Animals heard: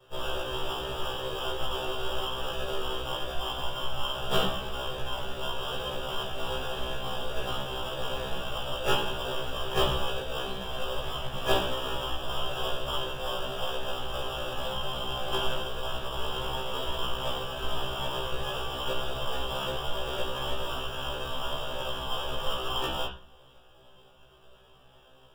Amazonian Motmot, Black-faced Antthrush, Collared Trogon, Gray Antbird, Plain-winged Antshrike, Thrush-like Wren, White-bellied Tody-Tyrant